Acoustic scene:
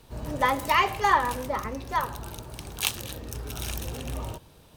restaurant